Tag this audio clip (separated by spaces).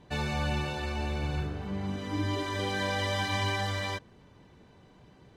background calming music Orchestra